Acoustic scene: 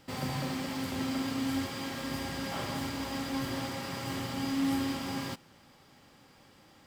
cafe